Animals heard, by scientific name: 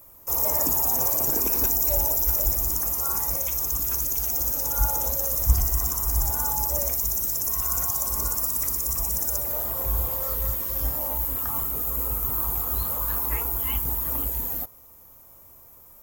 Omocestus viridulus